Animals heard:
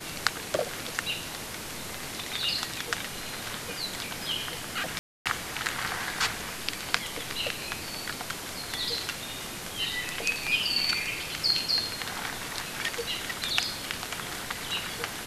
Apapane, Hawaii Akepa, Hawaii Creeper